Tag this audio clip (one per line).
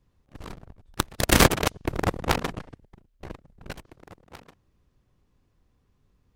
Sound
Crash
Cable
Recording